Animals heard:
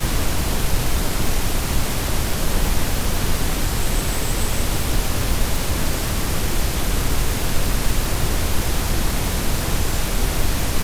Golden-crowned Kinglet